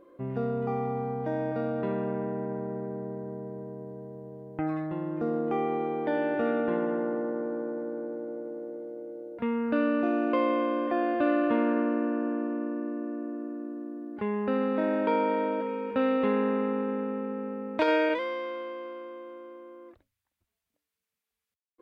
indie rockin' 5
Please use it sample and make something good :-)
If you use this riff please write my name as a author of this sample. Thanks. 90bpm
background, drama, dramatic, emo, evil, film, good, guitar, impending, mellow, movie, peaceful, plucked, relaxed, repetition, satan, threatening, tranquil, vs